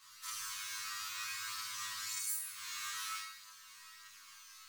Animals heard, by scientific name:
Lluciapomaresius stalii